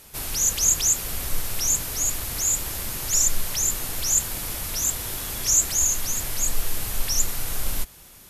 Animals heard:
White-crowned Sparrow